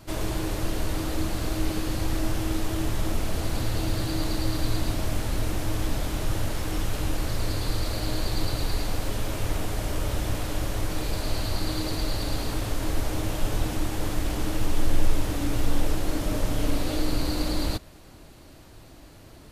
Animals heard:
Dark-eyed Junco